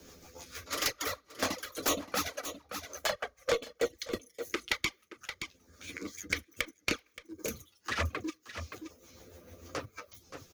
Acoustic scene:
kitchen